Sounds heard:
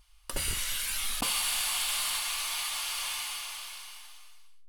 hiss